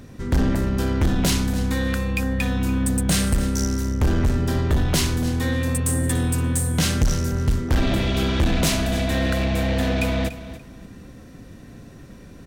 Float and Fly
Cool kick-back slow rock-sounding instrumental. Technology feel. Great for podcasts or documentaries about science or technology. News also. Hope you like, enjoy!
atmosphere, atmospheric, back, documentary, instrumental, journalism, kick, nerdy, news, piano, podcast, podcasts, rock, science, slow, song, technology, theme